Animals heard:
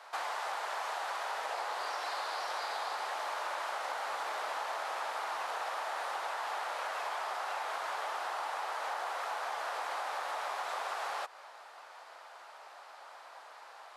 Common Yellowthroat